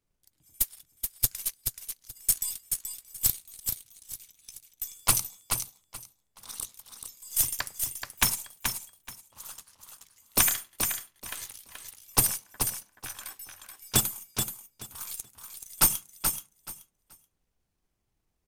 metal keys
A bunch of keys, with some big iron ones included, being grabbed and thrown on a counter. First plain counter and then with a newspaper in between.